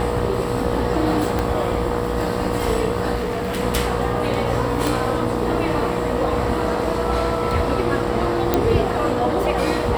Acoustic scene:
crowded indoor